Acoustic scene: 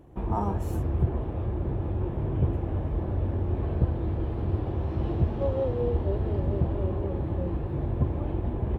car